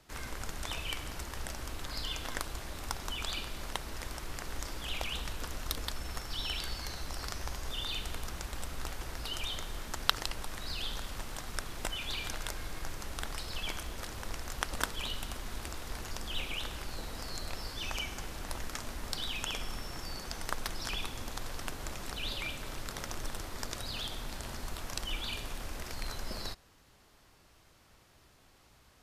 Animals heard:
Black-throated Blue Warbler, Black-throated Green Warbler, Red-breasted Nuthatch, Red-eyed Vireo